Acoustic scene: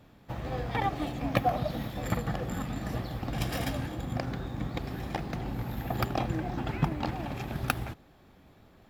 park